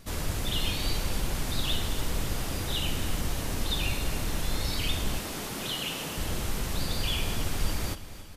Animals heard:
Black-throated Green Warbler, Hermit Thrush, Red-eyed Vireo